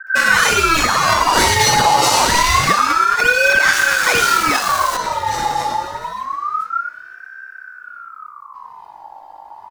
Metal Chaos Dry
chaos, dry, metal